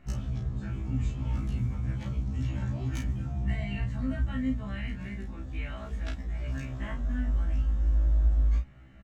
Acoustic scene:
car